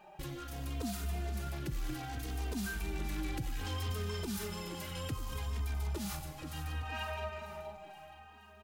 Melodic Dubstep loop
A nice dubstep loop for putting in your musicproject.
bass, beat, dance, drum, dubstep, loop, melodic, techno